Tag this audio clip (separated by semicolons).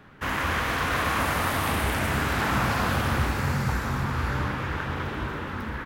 binaural; autumn; field-recording; traffic; crossroad; russia